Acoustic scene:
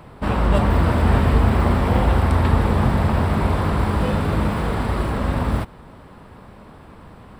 street